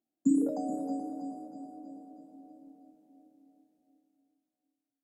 Dreamy bells
A dreamy bell sound that would be played as a transition to a flashback or a dream.